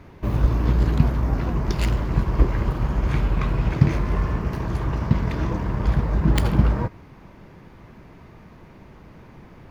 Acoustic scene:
residential area